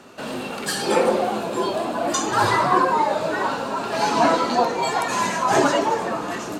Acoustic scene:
restaurant